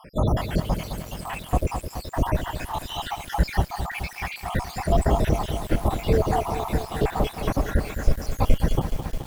A 35 sec; recording made in january 2006 in the courtyard of Alliance-Ethio-Française in Addis Abeba. Birds, buzzards, shoutings and the distant sound of city traffic. Recorded cheaply with an Archos mp3 player.